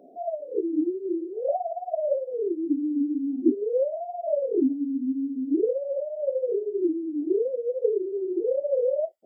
Created with an image synth program, these are modified images of brainwaves set to different pitch and tempo parameters. File name indicates brain wave type. Not for inducing synchronization techniques, just audio interpretations of the different states of consciousness.
synth, sythesized, image, brain